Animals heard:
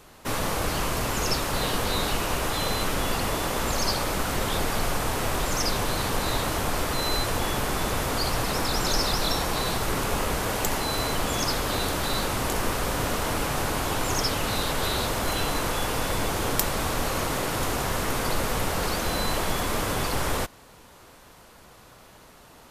Dusky Flycatcher, MacGillivray's Warbler, Mountain Chickadee, Western Tanager